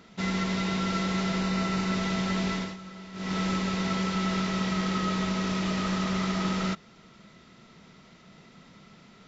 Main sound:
pump